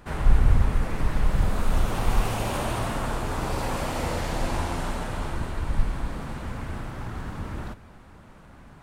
Waiting at another red light recorded with laptop and Samson USB microphone.